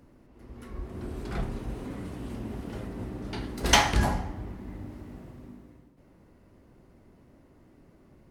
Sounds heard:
sliding door, slam, door, domestic sounds and home sounds